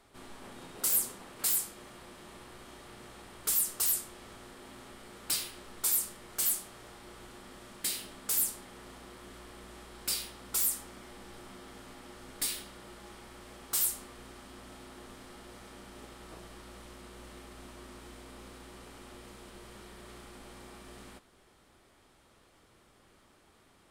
MOVIE THEATER BEHIND CONCESSION 01
A roomtone of behind the concession stand near the CO2 tanks for the soda machines. Recorded with a Tascam DR-40
ambience, theater, concession, roomtone, movie